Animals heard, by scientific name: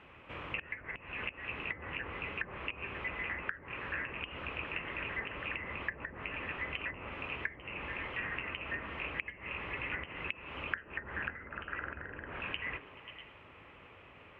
Boana bischoffi, Sphaenorhynchus surdus